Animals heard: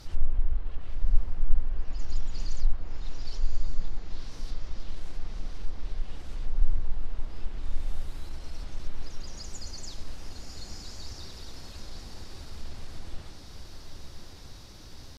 Chestnut-sided Warbler, Eastern Wood pewee, Ovenbird